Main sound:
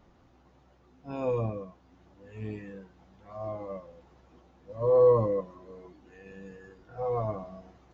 sigh